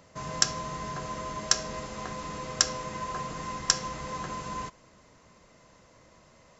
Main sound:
valve